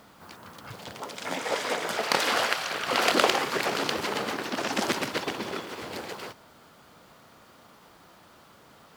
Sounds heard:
water, bird, wild animals, animal